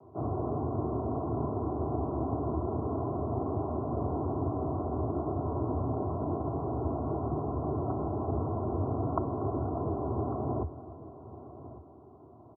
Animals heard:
Eastern Wood-Pewee, Red-eyed Vireo